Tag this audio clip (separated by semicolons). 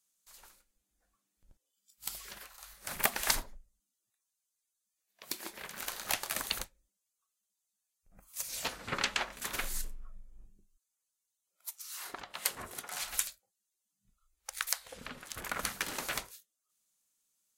book; flick; flip; newspaper; notebook; page; pages; paper; read; reading; sound; turn-over